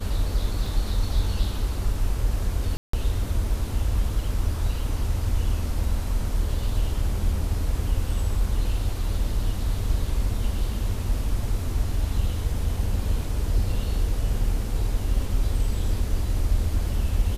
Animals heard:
Hermit Thrush, Ovenbird, Red-eyed Vireo